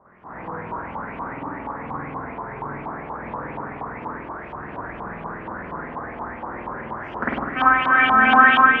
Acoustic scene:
subway station